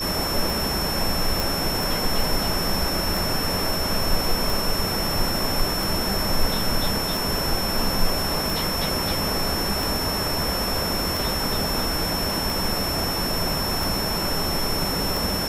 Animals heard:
Dark-eyed Junco